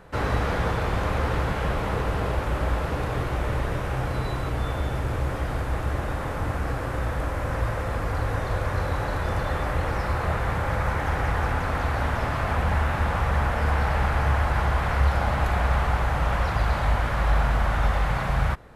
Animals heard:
American Goldfinch, Black-capped Chickadee